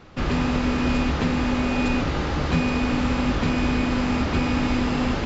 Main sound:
slide rail